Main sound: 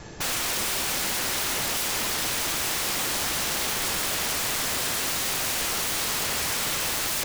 fan